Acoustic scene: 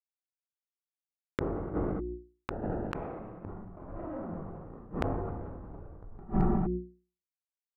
cafe